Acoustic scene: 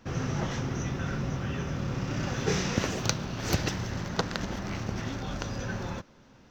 bus